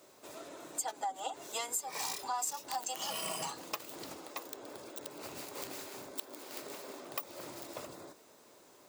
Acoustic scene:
car